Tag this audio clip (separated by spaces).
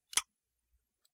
mouth click clack plop pop small tongue